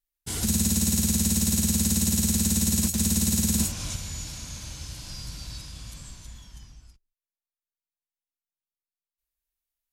I used fl studio 11 to create this sound. By editing a washing machine's sound and adding drum samples I got this minigun sound.